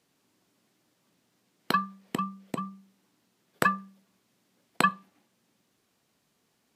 Cartoon Plug
Searched everywhere for this sound and was astonished not to find it. Very basic slap of the bare palm over the opening of an empty glass bottle, while holding the bottle in the other hand.
I don't have good equipment or environment, but I figured you all could use it anyway if there's nothing else out there.
Recorded with iPhone 4S built-in mic.
hit, pling, glass, plop, bottle, bop, smack, hand, palm, empty, glass-bottle, plug, cartoon, slap, pop